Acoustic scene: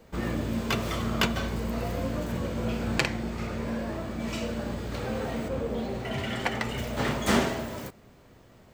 restaurant